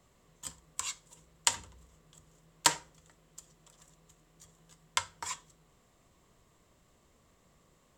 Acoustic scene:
kitchen